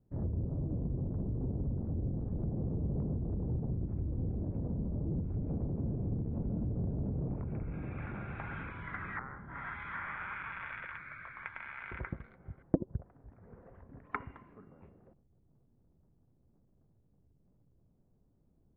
Soundtrack made by parents and children for the workshop “Caçadors de sons” at the Joan Miró Foundation in Barcelona.
Composició realitzada per pares, mares i fills, per el taller ‘Caçadors de sons’ a la Fundació Joan Miró de Barcelona.